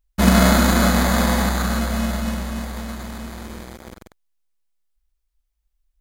A sample of a tam-tam down-sampled to 8-Bit Resolution.
8, bit, gong, nes, nintendo